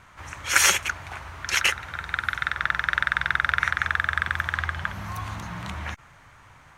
Mouth Noises
sucking, wet